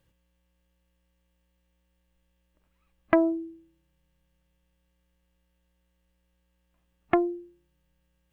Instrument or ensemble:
electric guitar